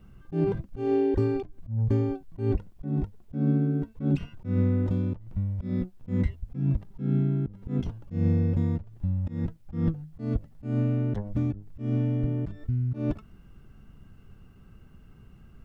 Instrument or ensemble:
acoustic guitar